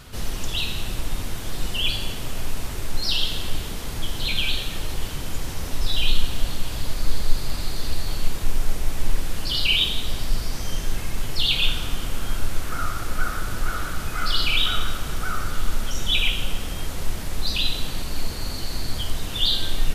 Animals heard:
American Crow, Black-capped Chickadee, Black-throated Blue Warbler, Pine Warbler, Red-eyed Vireo, Wood Thrush